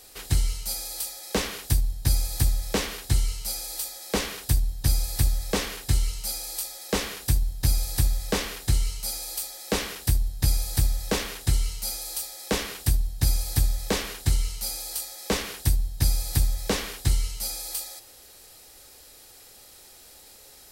I created these perfect Drum/Beat loops using my Yamaha PSR463 Synthesizer, my ZoomR8 portable Studio, Hydrogen, Electric Drums and Audacity.